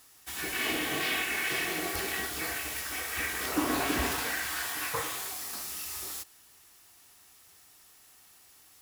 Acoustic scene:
restroom